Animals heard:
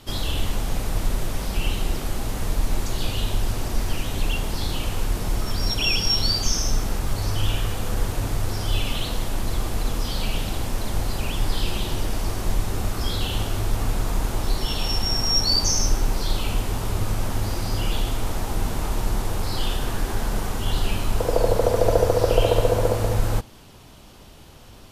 Black-throated Blue Warbler, Black-throated Green Warbler, Pileated Woodpecker, Red-eyed Vireo